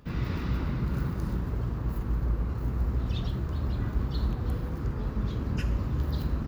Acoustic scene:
park